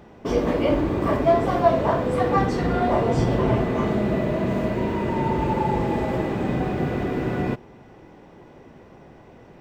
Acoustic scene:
subway